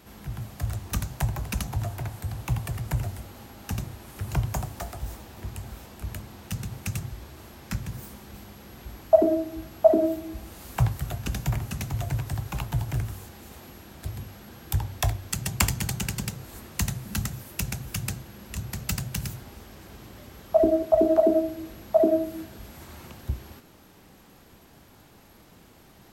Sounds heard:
keyboard typing, phone ringing